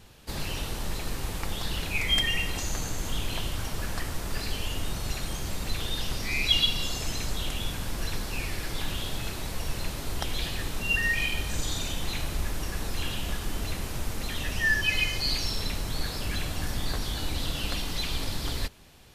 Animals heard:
Blackburnian Warbler, Chestnut-sided Warbler, Mourning Warbler, Ovenbird, Red-eyed Vireo, Wood Thrush